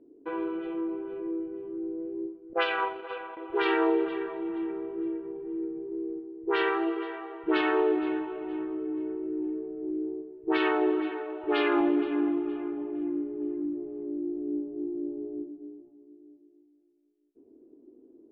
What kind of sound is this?
Em Synth chord progression
120 BPM midi synth chords in E-Minor, 8 measures and loop-able.
midi, Chords, chordprogression, Eminor, Synth, Progression, 120bpm